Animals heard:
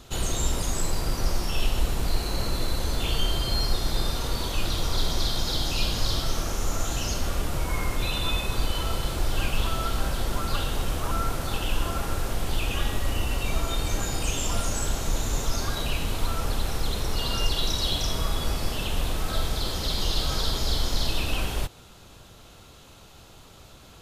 Blackburnian Warbler, Canada Geese, Hermit Thrush, Northern Parula, Ovenbird, Red-eyed Vireo, Winter Wren